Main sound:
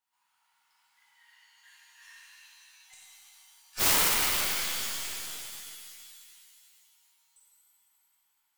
sneeze